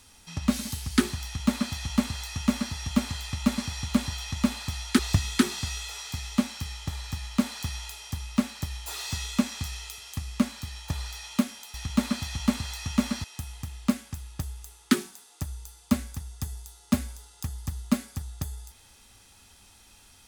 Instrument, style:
drum kit, rock